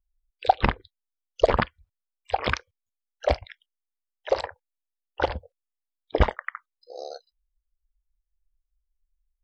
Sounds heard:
liquid